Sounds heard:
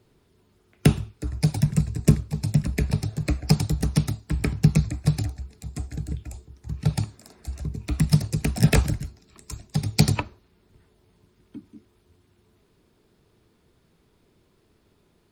keyboard typing